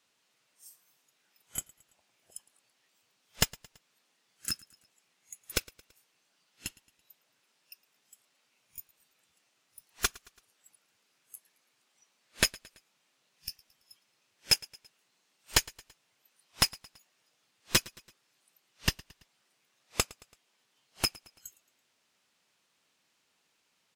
Bats at Hampstead Ponds
Bats, location-recording, Nature